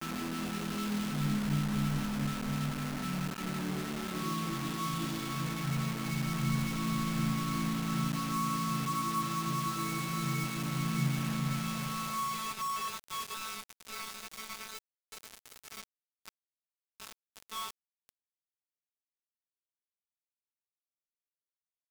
F Lydian drone segue into sea-chantey-ish melody.
ambient, film-score, maritime